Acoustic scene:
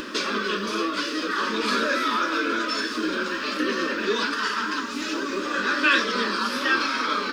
restaurant